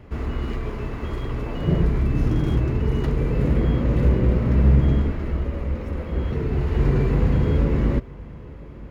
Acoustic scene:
bus